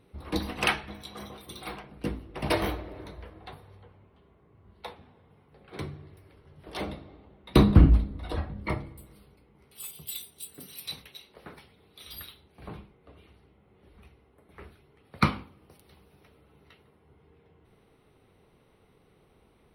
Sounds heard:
door open close, footsteps, keychain